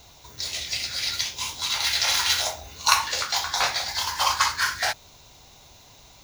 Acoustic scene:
restroom